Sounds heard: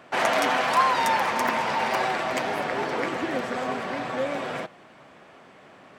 applause, cheering, human group actions